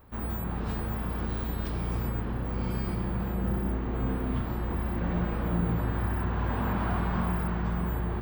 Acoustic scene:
bus